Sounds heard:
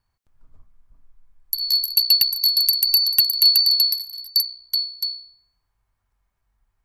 bell